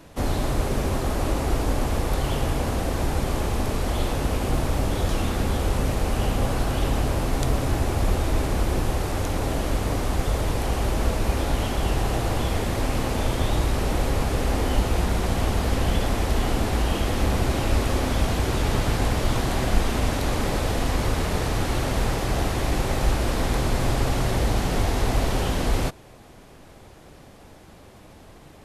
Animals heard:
Red-eyed Vireo